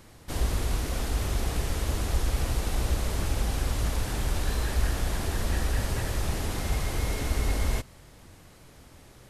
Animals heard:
Pileated Woodpecker